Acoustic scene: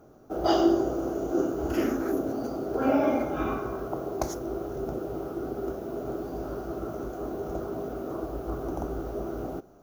elevator